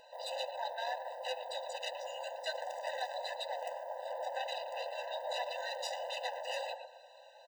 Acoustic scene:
car